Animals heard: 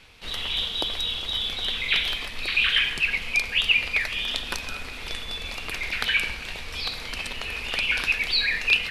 Omao, Red-billed Leiothrix